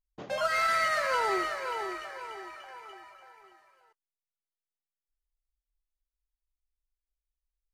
Love at first sight! Arrow hitting target plus anime 'wow'. Simple composite edit and level match.